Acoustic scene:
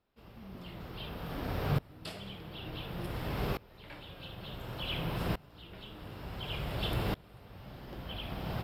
residential area